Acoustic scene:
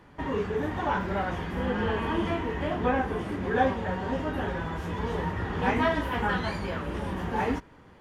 restaurant